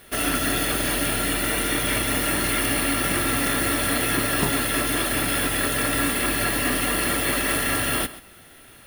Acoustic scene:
kitchen